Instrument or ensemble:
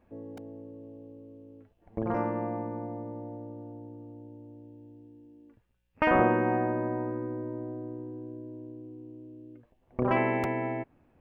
electric guitar